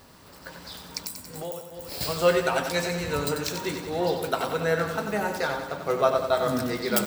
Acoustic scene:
restaurant